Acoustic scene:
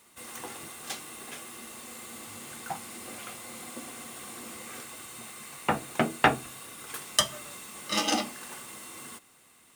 kitchen